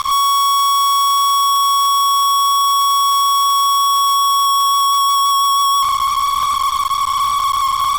Flute Dizi C 085 C#7
Flute Dizi C all notes + pitched semitones
C, Dizi, Flute